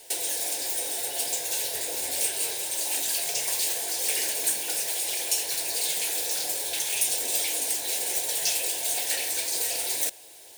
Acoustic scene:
restroom